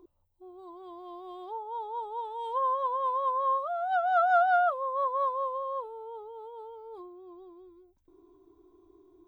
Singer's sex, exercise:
female, arpeggios